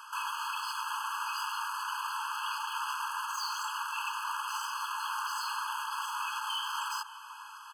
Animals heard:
Gray Catbird, Red-winged Blackbird